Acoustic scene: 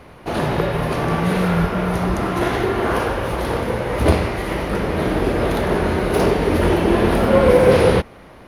subway station